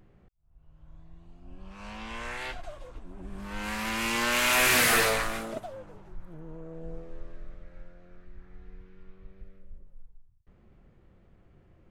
Subaru Impreza STI near drive around to the right
impreza, near, Subaru